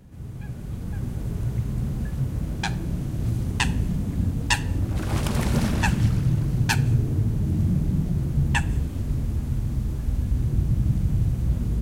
Sound recorded in the framework of the workshops "El Delta del Llobregat sona" Phonos - Ajuntament del Prat - Espais Naturals Delta.
Cal Tet lagoon in the Delta del Llobregat, Barcelona, Spain. Coots and planes landing at the nearby airport. Recorded from a hide.
Estany de Cal Tet al Delta del Llobregat. S'escolten fotges (Fulica atra) i de fons avions aterrant a l'aeroport proper. Gravat des de l'aguait.
Coot, El-Prat, El-delta-del-Llobregat, Deltasona, waterfowl